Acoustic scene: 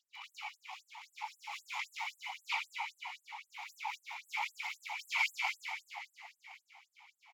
residential area